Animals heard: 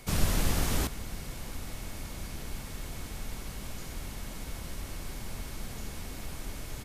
Golden-crowned Kinglet